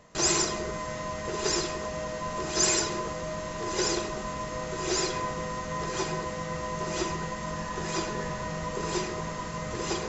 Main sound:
slide rail